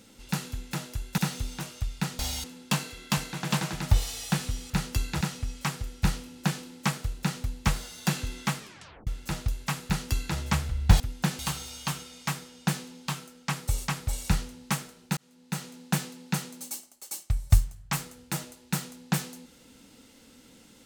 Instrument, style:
drum kit, soul